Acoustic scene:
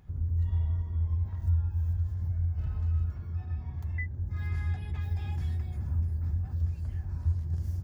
car